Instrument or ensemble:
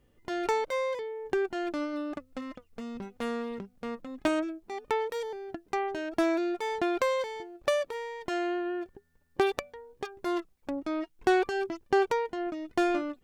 acoustic guitar